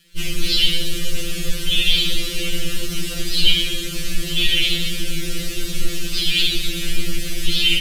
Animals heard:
Red-eyed Vireo